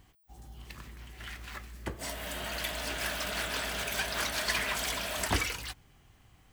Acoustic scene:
kitchen